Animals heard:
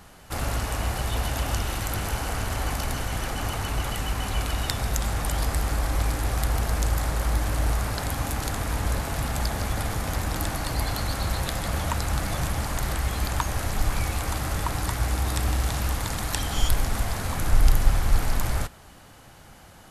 Common Grackle, Northern Flicker, Red-winged Blackbird